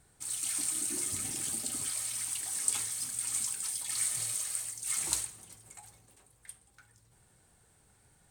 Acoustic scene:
kitchen